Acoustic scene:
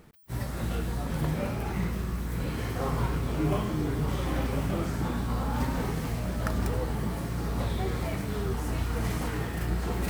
cafe